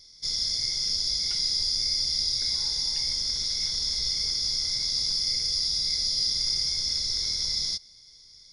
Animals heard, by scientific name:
Boana albopunctata